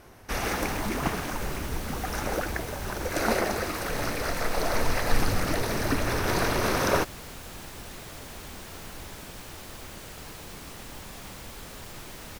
Ocean waves at Point Reyes. Edited as a loop. Using a Sony MZ-RH1 Minidisc recorder with unmodified Panasonic WM-61 electret condenser microphone capsules.
oceanwaves-9&10 are from different parts of the same recording and edited to be combined and looped.
ocean, sea, slosh, waves, splash, close, stereo, Point-Reyes, beach, water, loop, wet, field-recording, seashore